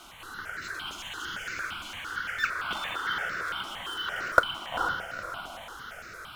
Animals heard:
Apapane, Iiwi, Red-billed Leiothrix